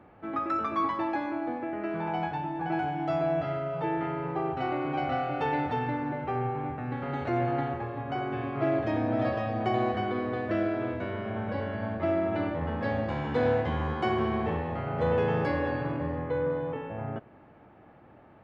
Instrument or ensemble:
solo piano